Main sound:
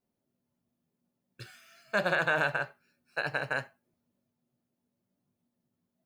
laughter